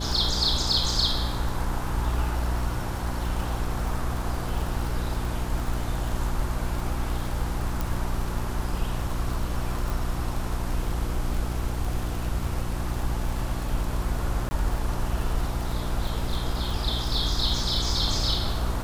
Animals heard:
Ovenbird, Red-eyed Vireo